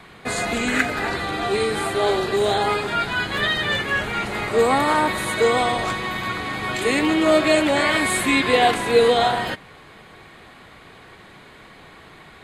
Karaoke on a sunny sunday by the shores of Gorodskoi Prud.
recorded may 2002 in yekaterinburg on minidisc with Soundman binaural microphones
russian, field-recordings, karaoke